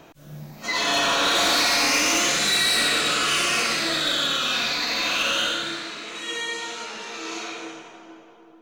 Rusty Spring
Heavily processed VST synth sounds using various phasers, reverbs and filters.